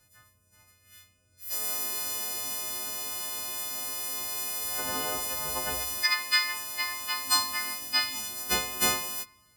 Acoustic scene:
kitchen